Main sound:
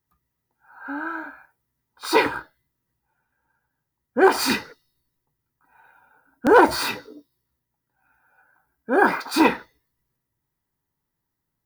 sneeze